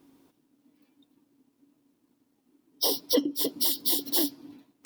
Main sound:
sniff